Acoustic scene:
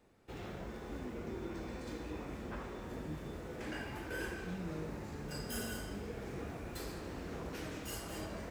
crowded indoor